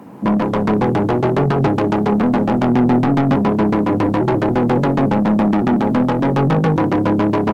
Uneffected sequence (BPM around 106?) of two VCOs through moog filter. Sounds like an old sci fi or old 60s/70s technology documentary intro.